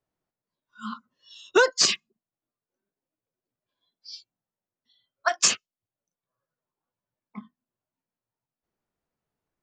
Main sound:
sneeze